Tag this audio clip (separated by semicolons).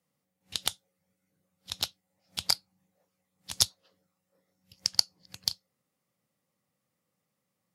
press; switch; torch; click; button; off; unpress; flashlight